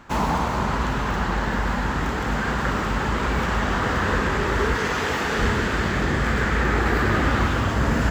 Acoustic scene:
street